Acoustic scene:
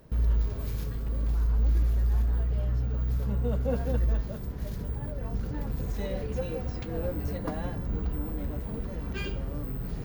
bus